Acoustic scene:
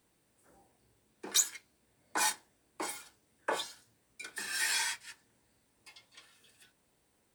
kitchen